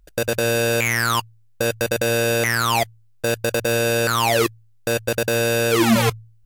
crazy noize toy3
harsh, loop, synth, weird